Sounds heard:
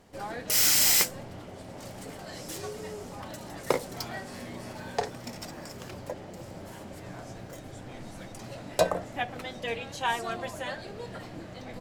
hiss